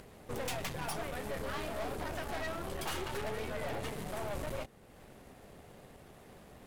LANCHONETE TRAILLER
som de lanchonete de rua
lanchonete, externo